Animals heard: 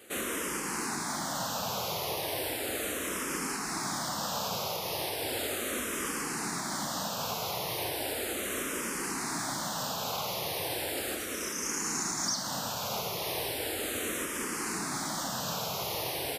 Northern Parula